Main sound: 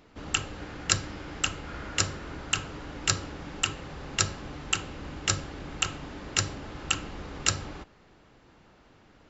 valve